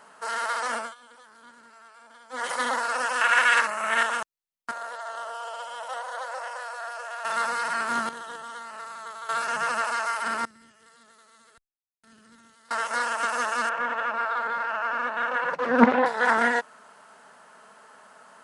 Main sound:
insect buzz